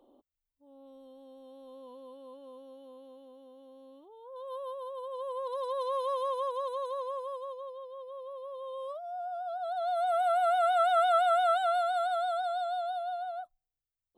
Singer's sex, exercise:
female, long tones